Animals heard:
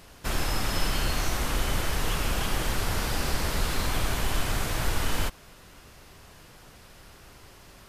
Black-throated Green Warbler, Pine Warbler, Red-eyed Vireo